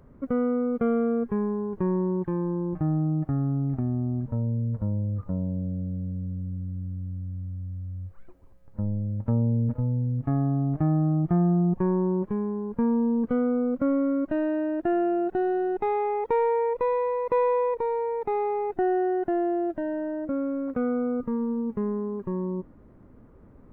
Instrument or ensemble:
electric guitar